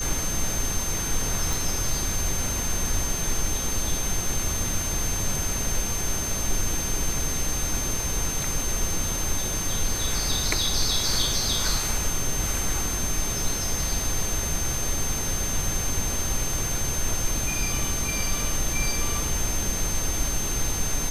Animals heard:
Blue Jay, Ovenbird, Yellow-rumped Warbler